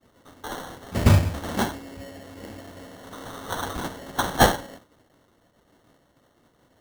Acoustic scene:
restroom